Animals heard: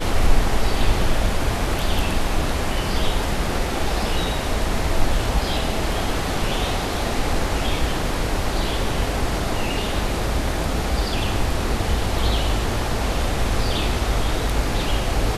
Red-eyed Vireo